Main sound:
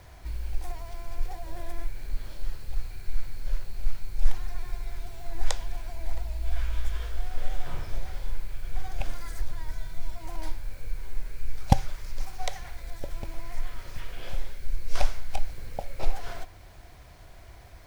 mosquito